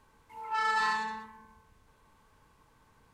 Gate squeak 1
fx, squeak, metal, hinges, open, squeaky, metallic, creak, squeaking, gate, door, hinge, close, foley, field-recording